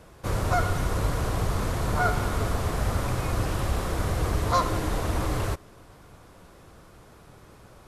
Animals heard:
Canada Goose, Red-winged Blackbird